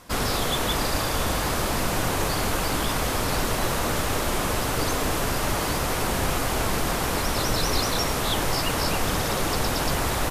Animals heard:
Dusky Flycatcher, Fox Sparrow, MacGillivray's Warbler